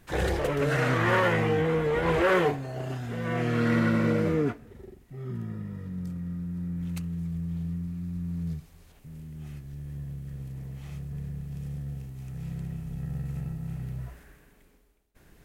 Karhut murisevat / A couple of bears growling, brown bear
Pari karhua ärhentelee ja murisee.
Paikka/Place: Suomi / Finland / Ähtäri (eläinpuisto)
Aika/Date: 06.05.1975